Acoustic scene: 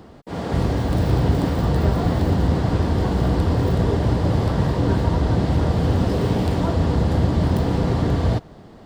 subway